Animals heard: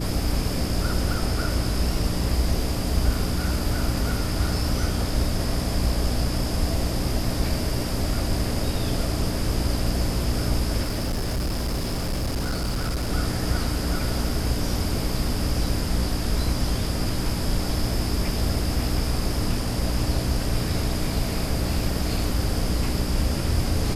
American Crow